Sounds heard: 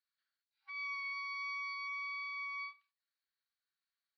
wind instrument and woodwind instrument, musical instrument, music